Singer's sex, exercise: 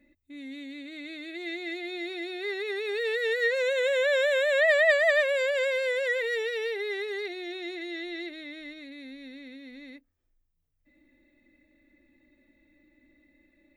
female, scales